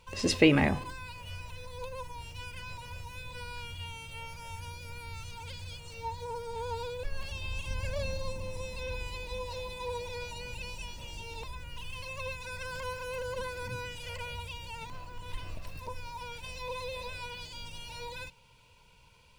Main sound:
mosquito